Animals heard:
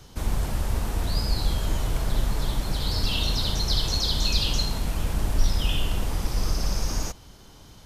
Eastern Wood pewee, Northern Parula, Ovenbird, Red-eyed Vireo